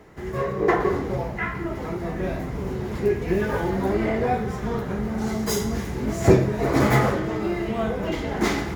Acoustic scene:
crowded indoor